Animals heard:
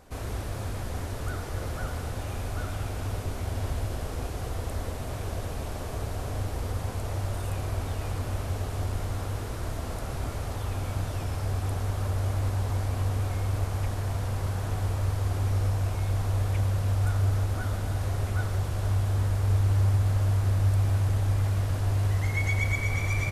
American Crow, Pileated Woodpecker